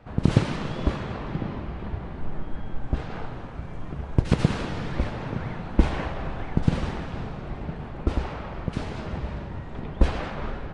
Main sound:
fire alarm